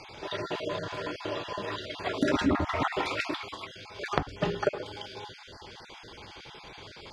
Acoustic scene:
restroom